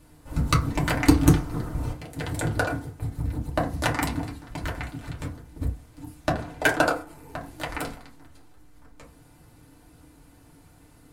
first soundscape made by pupils from Saint-Guinoux